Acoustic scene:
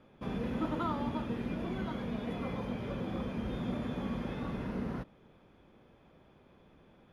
subway station